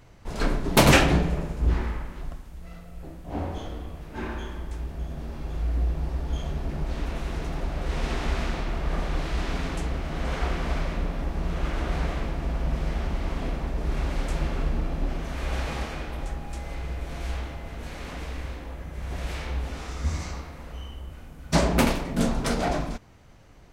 Elevator going down 2
A large (12 person) elevator located in an apartment building that was built as a hotel for the 1972 Olympic Games in Munich, Germany. There are four of these in the building, and they all rattle like nobody's business.
In this recording, in the beginning the doors close. Then the elevator travels down about ten floors with concerning rattling noises. The elevator is going to the ground floor so the ground floor chime can be heard as it stops. The recording ends abruptly because there were people in the lobby.
close, door, elevator, elevator-door, elevator-ride, lift, metal, open, Rattle, sliding-door